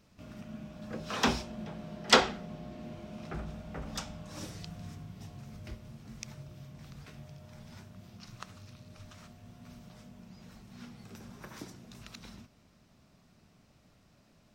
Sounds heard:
door open close, footsteps